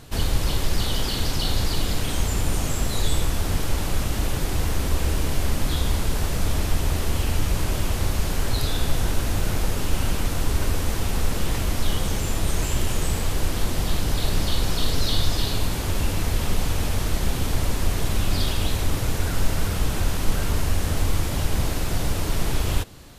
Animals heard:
Blackburnian Warbler, Blue-headed Vireo, Ovenbird